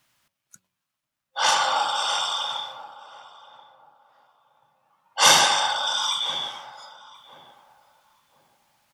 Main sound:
sigh